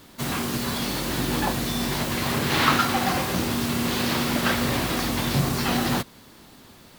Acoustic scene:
elevator